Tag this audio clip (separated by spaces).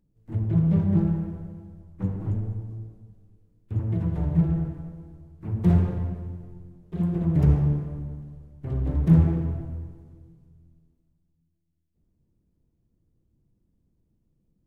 cinematic orchestra strings pizzicato viola orchestral ensemble classic